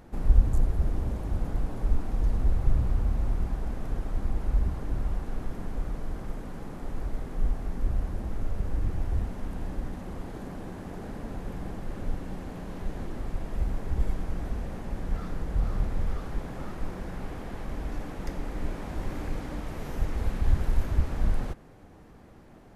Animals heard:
American Crow